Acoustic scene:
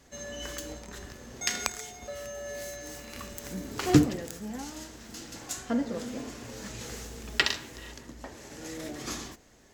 crowded indoor